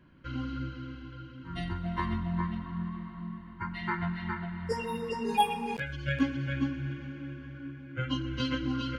Pad Arp Trap, 110 BPM